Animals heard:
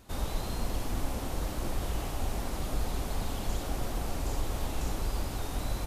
Eastern Wood pewee, Ovenbird